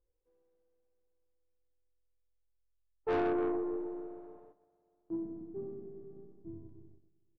ambienta-soundtrack memorymoon magicair-whawheel live
a mellow piece synthesized with memorymoon, played live (with some touches of modulation wheel) for the 'ambienta' soundtrack.
synth, chill-out, lead, abstract, soundesign, chill, sad, cinematic, synthesizer, relaxing, mellow, chillout, relax, scoring